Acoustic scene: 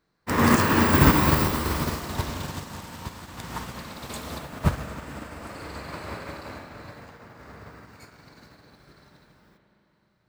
street